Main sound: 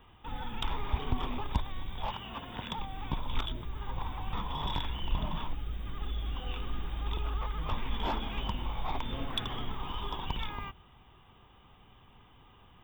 mosquito